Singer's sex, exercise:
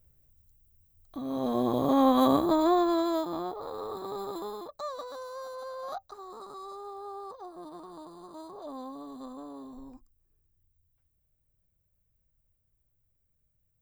female, arpeggios